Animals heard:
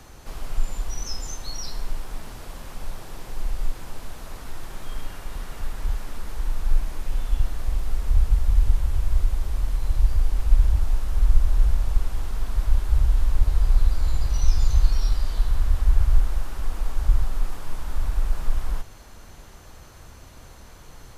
Brown Creeper, Hermit Thrush, Ovenbird